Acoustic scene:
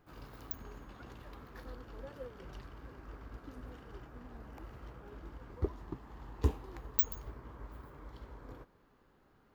park